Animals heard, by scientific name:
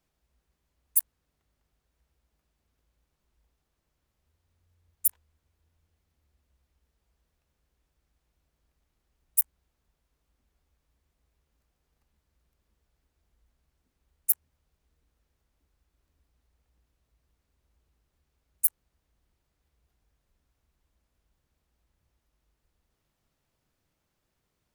Steropleurus brunnerii